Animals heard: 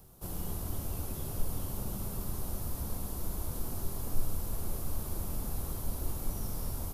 Brown Creeper, Scarlet Tanager